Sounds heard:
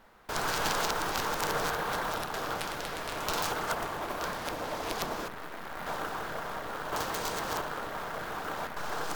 wind